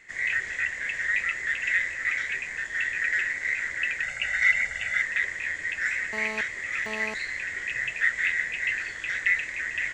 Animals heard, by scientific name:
Boana bischoffi, Boana faber, Boana leptolineata, Scinax perereca, Sphaenorhynchus surdus